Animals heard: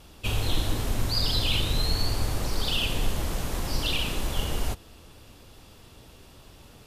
Eastern Wood pewee, Red-eyed Vireo, Scarlet Tanager